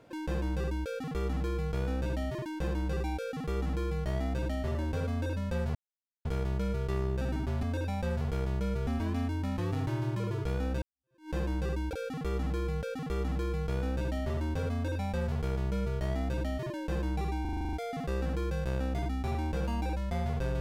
Chiptune Loop Episode 04
Useful for 2d pixel games.
Thank you for the effort.
cool, original, melody, beepbox, old, tune, school, sample, 8bit, loop, sound, music, retro, effect, computer, Chiptune